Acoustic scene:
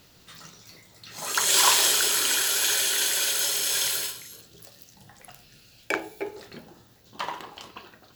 restroom